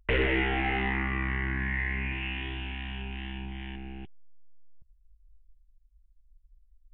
A acid one-shot sound sample created by remixing the sounds of